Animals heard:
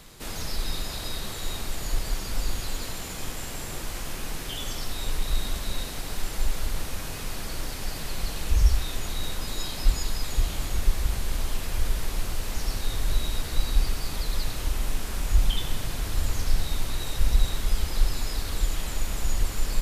Golden-crowned Kinglet, Mountain Chickadee, Red-breasted Nuthatch, Western Tanager, Yellow-rumped Warbler